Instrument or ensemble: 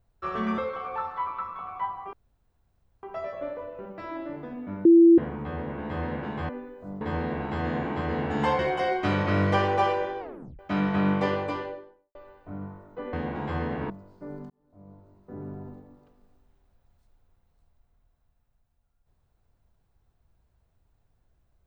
solo piano